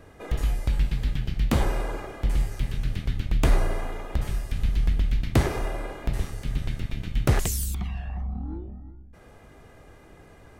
Cut off the last bit and you have a punchy kick drum loop....
atonal, beat, drum, percussive, quavers, semi, shot